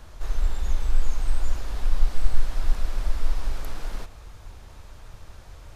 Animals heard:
Blackburnian Warbler, Brown Creeper